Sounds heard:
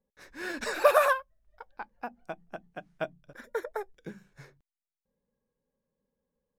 laughter, human voice